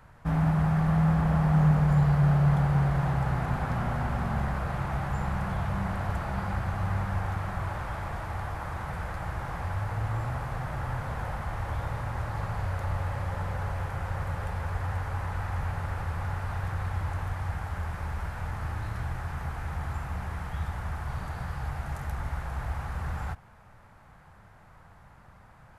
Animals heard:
Eastern Towhee, unidentified bird